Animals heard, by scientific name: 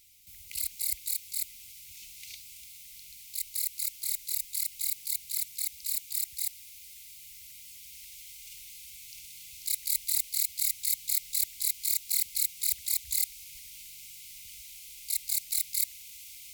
Modestana ebneri